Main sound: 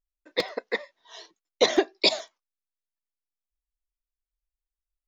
cough